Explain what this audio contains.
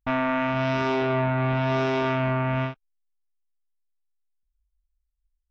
Alien Alarm: 110 BPM C2 note, strange sounding alarm. Absynth 5 sampled into Ableton, compression using PSP Compressor2 and PSP Warmer. Random presets, and very little other effects used, mostly so this sample can be re-sampled. Crazy sounds.
atmospheric, bounce, club, dark, effect, electro, electronic, glitch-hop, hardcore, house, noise, pad, porn-core, rave, resonance, sci-fi, sound, techno, trance